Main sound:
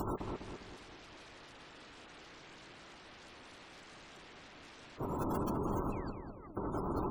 pump